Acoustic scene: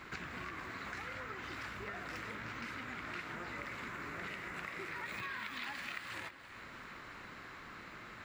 park